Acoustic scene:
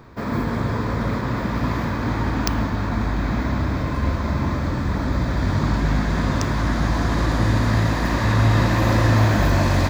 residential area